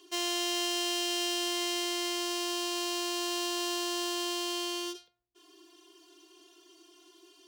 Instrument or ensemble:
harmonica-hohner-special